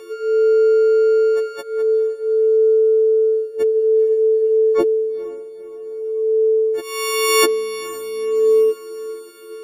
to 400 to 440 hertz with various effects (wahwah, phaser)